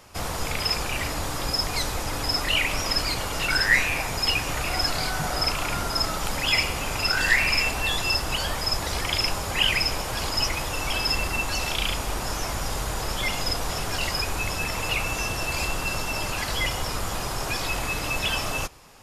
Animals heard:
Slate-colored Boubou, Sulphur-breasted Bushshrike